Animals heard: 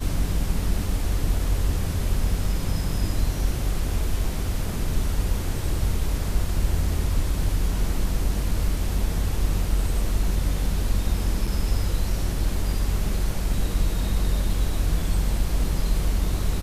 Black-throated Green Warbler, Winter Wren